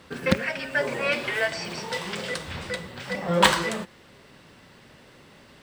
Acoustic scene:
crowded indoor